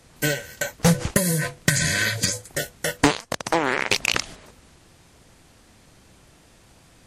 massive mumbling fart
snore, weird, gas, space, car, aliens, ship, flatulation, beat, race, laser, flatulence, computer, frog, noise, poot, fart